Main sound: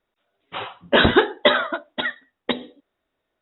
cough